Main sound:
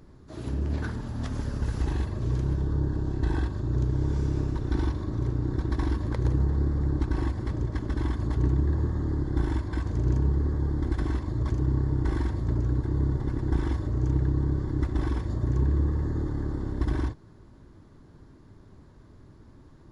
car